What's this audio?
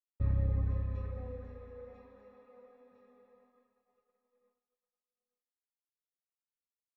a soft, haunting chord with a bit of guitar
horror, digital, haunted, sci-fi